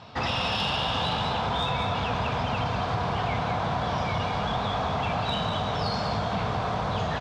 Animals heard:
Gray Catbird, Red-winged Blackbird